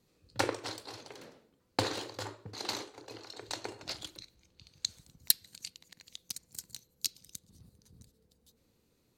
Lego Bricks Clicking and Mixing
Lego bricks clicking together and being stirred and moved around in a box. Microphone: Rode NTG-2. Recording device: Zoom H6.
clack, clacking, click, clicking, lego, legos, pile-of-legos